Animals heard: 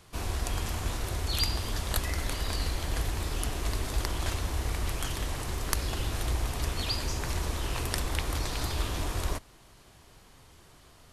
unidentified bird